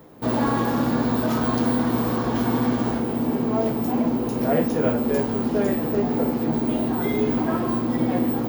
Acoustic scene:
cafe